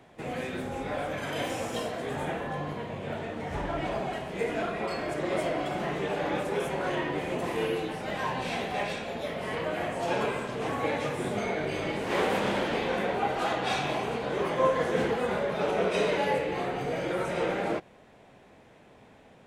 Restaurante MUAC Walla voces cubiertos 3
Este es un ambiente de la cafeteria que se encuentra en el Museo Universitario de Arte Contemporaneo (MUAC), lo grabé con una Zoom H4n que llevaba en mi bolsa aquel día.
This is an atmosphere of the cafeteria that is in the University Museum of Contemporary Art (MUAC), I recorded it with a Zoom H4n that I had in my bag that day.